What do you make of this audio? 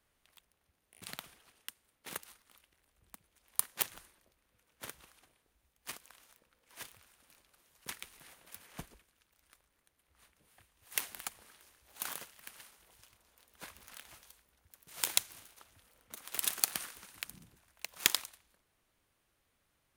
Steps on undergrowth
Walking on cracking undergrowth in a forest on Tenerife, Spain in December. Recorded with an Olympus LS-12 and a Rycote windshield.
chaparral, forest, understorey, walk, crack, scrub, footstep, shoe